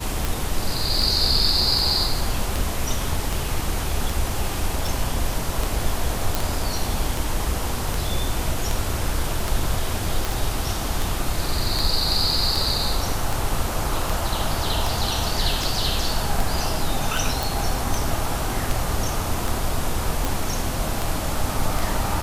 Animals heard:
Eastern Wood pewee, Ovenbird, Pine Warbler